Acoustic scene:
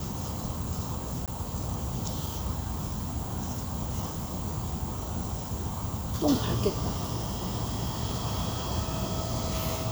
park